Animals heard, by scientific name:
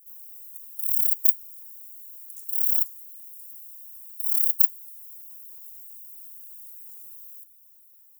Rhacocleis germanica